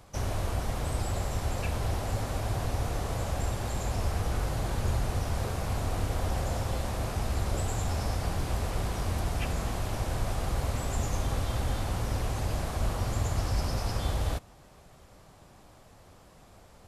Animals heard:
Black-capped Chickadee, Common Grackle